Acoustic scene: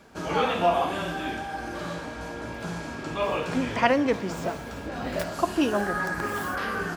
cafe